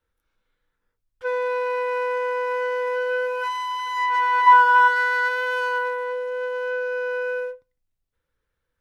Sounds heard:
wind instrument and woodwind instrument, musical instrument, music